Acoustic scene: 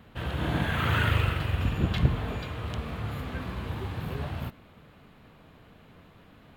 residential area